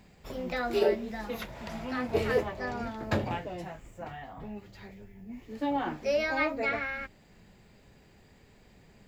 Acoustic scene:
elevator